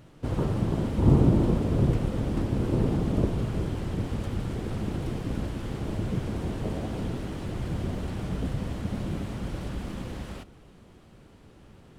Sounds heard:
thunder, rain, water, thunderstorm